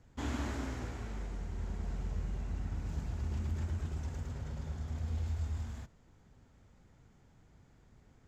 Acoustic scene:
street